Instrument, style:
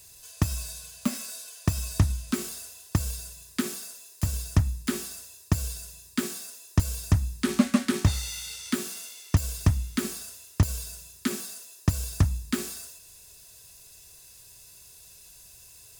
drum kit, rock